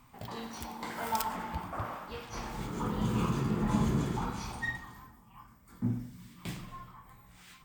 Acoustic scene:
elevator